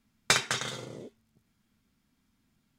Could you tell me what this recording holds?
Øl Dåse 5
this sound is made using something in my kitchen, one way or another
hit, percussion, kitchen